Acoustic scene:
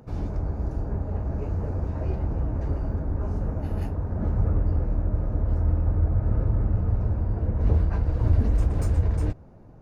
bus